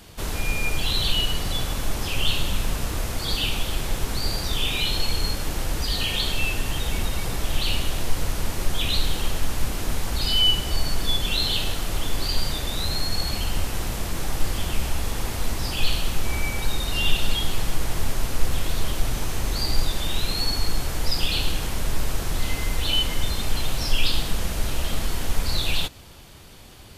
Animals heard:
Eastern Wood pewee, Hermit Thrush, Red-eyed Vireo